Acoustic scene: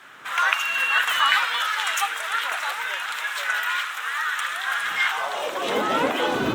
park